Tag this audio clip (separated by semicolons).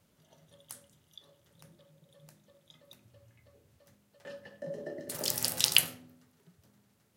water; drain; faucet; bathroom; bathtub; bath; shower; drip; tub